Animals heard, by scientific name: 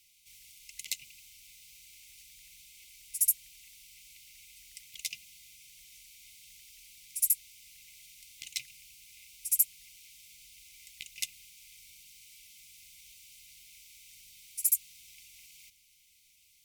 Pholidoptera fallax